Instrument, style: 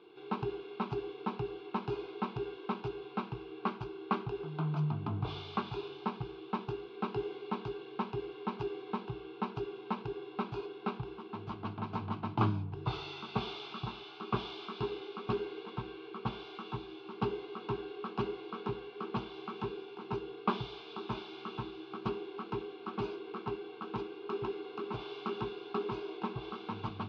drum kit, rock